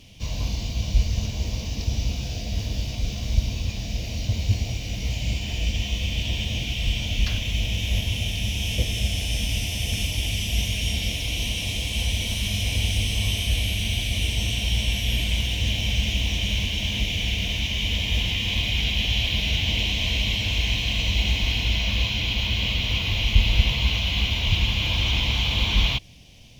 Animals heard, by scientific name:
Diceroprocta grossa